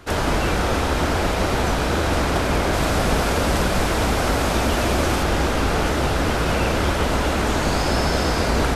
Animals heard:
Olivaceous Woodcreeper